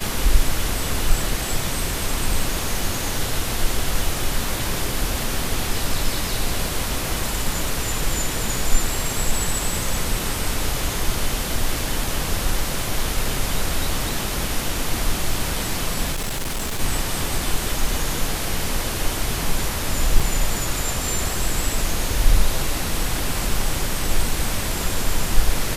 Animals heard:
Golden-crowned Kinglet, Red-breasted Nuthatch, Yellow-rumped Warbler